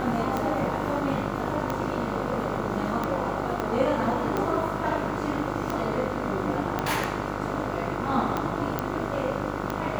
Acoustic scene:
crowded indoor